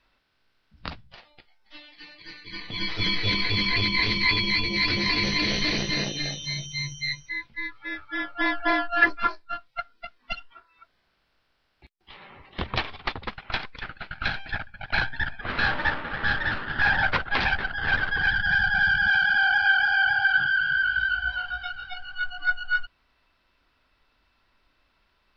Sound of microphone echo being near the speakers. Recorded in small room . In record you can hear differend sounds that are related on microphone distance , and some clicks being added while recording.